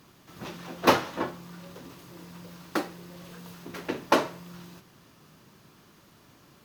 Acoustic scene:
kitchen